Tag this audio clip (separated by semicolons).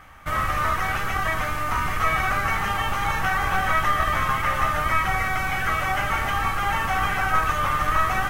beatsample; hip; loop; music; song